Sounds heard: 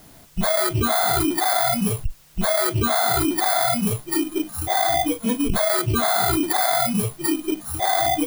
dog, domestic animals and pets, animal